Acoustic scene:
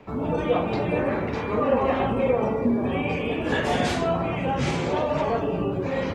cafe